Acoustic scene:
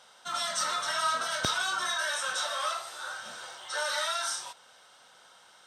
crowded indoor